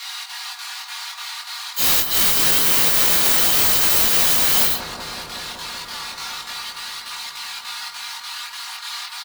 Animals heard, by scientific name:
Phaneroptera falcata